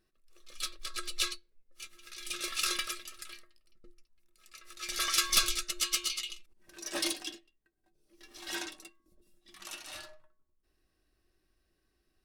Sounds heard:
rattle